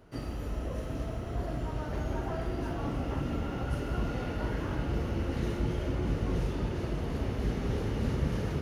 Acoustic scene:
subway station